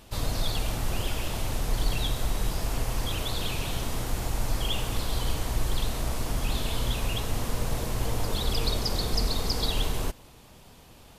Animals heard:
Ovenbird, Red-eyed Vireo